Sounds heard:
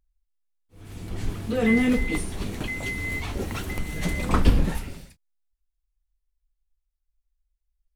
subway and metro and underground, rail transport, vehicle